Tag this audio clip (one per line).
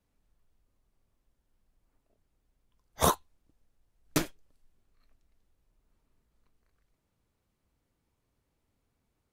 crachat
cracher
spit
crache
spitting
spucken